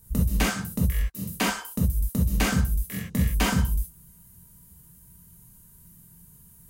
2 measures 120bpm 4/4